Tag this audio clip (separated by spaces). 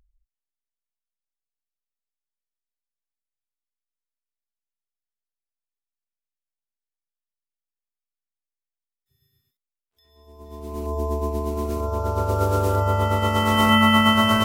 pure sun synthetic upper-mid